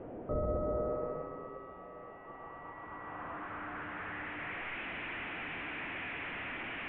flask ping
A stainless steel flask hit with a fingernail making a nice resonant ping. Oops, the flask can be heard moving very slightly, but that doesn't really matter because the ping is still pretty loud over it. Recorded with a 5th-gen iPod touch.